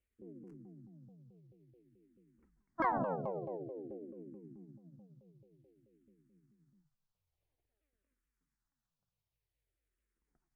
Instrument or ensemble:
electric guitar